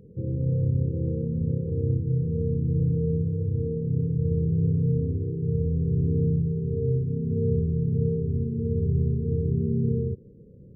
image drone
Two minutes long drone created from image of waves using SonicPhoto